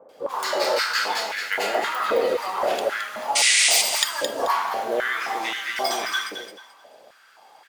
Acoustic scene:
restaurant